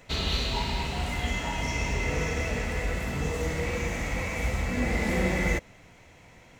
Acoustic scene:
subway station